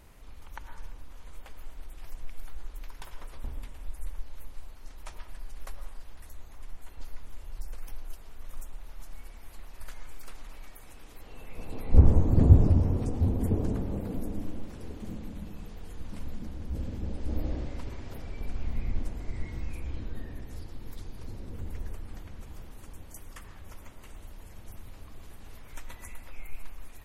Thunder Roll.
singing, Thunder